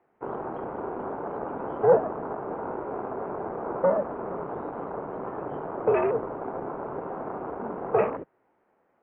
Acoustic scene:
park